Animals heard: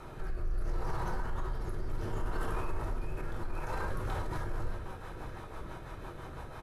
Canada Goose, Tufted Titmouse